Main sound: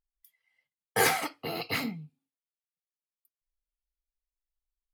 throat clearing